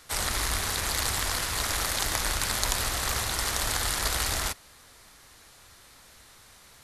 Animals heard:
Brown Creeper